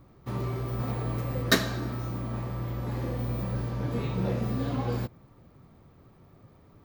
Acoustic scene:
cafe